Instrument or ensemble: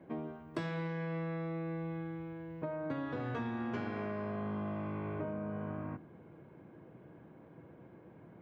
solo piano